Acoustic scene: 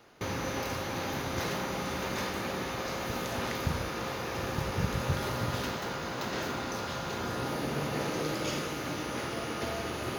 residential area